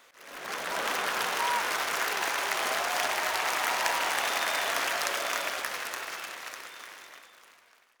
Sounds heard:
applause, human group actions